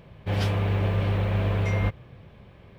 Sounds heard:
microwave, phone ringing